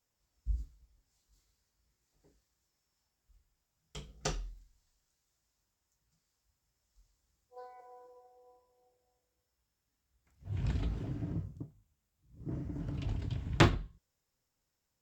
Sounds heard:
door open close, footsteps, phone ringing, wardrobe drawer open close